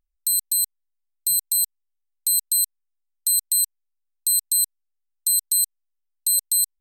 Sound of the alarm